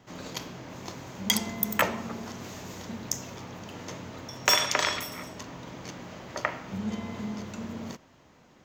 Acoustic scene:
restaurant